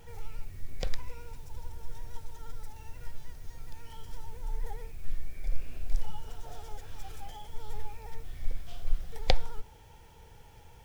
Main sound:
mosquito